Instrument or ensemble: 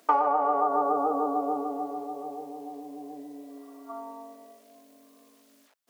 dan tranh